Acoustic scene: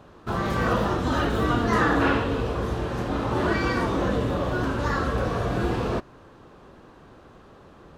cafe